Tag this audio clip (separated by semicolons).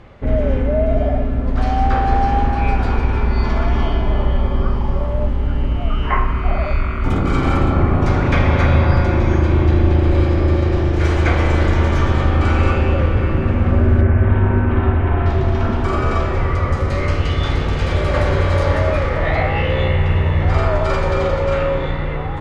birds; atmospheric; ambient; abstract; ambience; atmosphere; electronic; soundscape; piano-string; waterphone